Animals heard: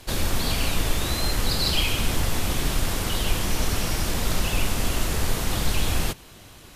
Eastern Wood pewee, Red-eyed Vireo